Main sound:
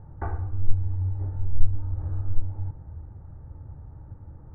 mosquito